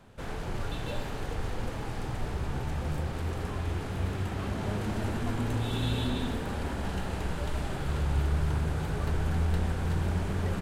boardwalk near busy street downtown low angle pedestrians footsteps and nearby heavy traffic2 India
angle, boardwalk, busy, downtown, footsteps, India, low, near, pedestrians, street, traffic